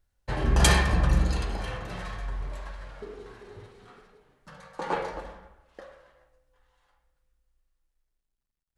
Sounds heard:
crushing